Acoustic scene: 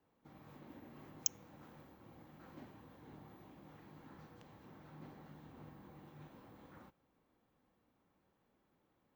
elevator